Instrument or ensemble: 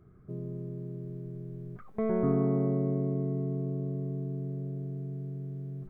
electric guitar